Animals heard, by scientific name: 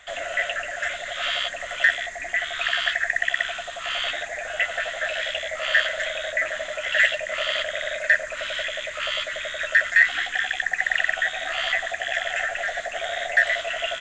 Boana bischoffi, Leptodactylus latrans, Rhinella icterica, Scinax perereca, Sphaenorhynchus surdus